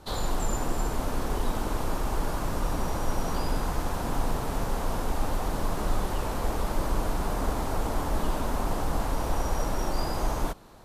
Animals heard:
Black-throated Green Warbler, Golden-crowned Kinglet, Ovenbird, Red-eyed Vireo